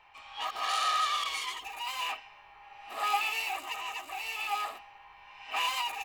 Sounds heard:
screech